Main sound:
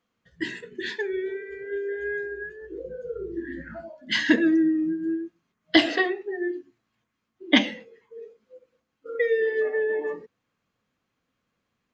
sniff